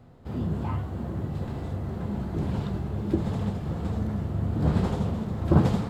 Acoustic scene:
bus